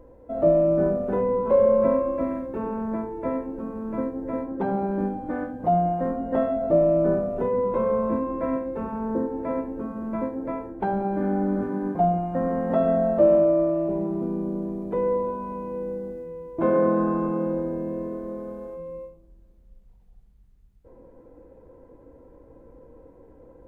4. Lacuna - Jorge A
canción para fondear. song for a musci bed. recorded with alesis interfaz an shure microphone
canci, n, song